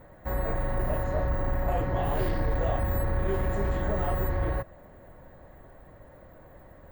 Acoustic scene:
bus